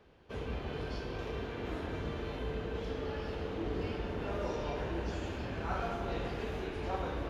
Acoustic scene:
subway station